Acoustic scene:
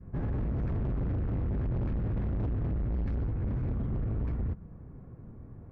car